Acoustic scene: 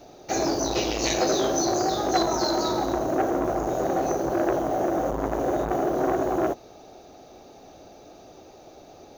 park